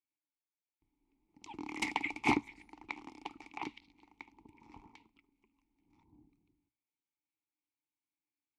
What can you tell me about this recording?
A short sound of a bone ripped apart.
accident, bone, break, breaker, crack, crunsh, flesh, fracture, gore, nasty, rip, wet